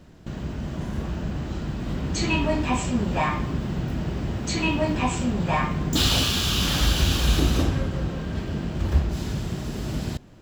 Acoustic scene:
subway